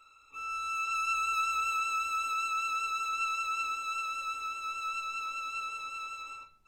violin arco vib E5
violin arco vibrato
vibrato, arco, violin